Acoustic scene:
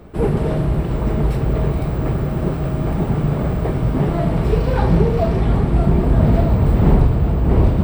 subway